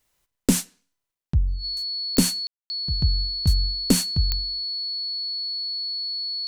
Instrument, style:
drum kit, hiphop